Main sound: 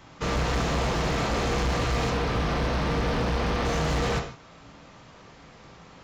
fan